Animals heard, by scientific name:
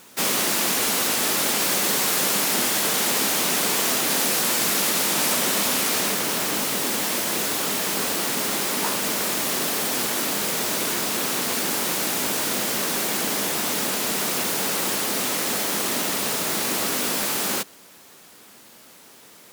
Chorthippus biguttulus